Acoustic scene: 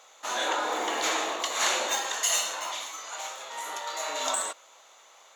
restaurant